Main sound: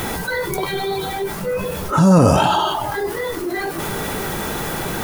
sigh